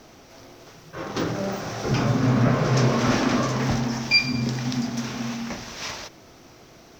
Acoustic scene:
elevator